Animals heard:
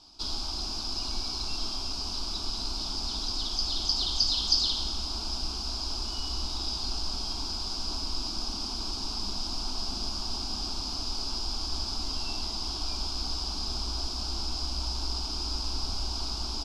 Hermit Thrush, Ovenbird, Red Crossbill